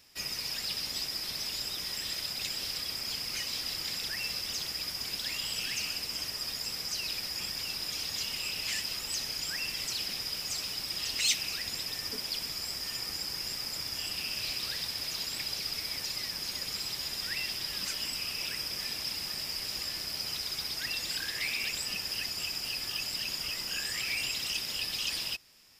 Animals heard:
Yellow-breasted Apalis